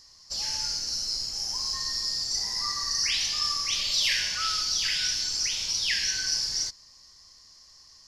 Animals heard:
Black-faced Antthrush, Dusky-throated Antshrike, Hauxwell's Thrush, Screaming Piha, Wing-barred Piprites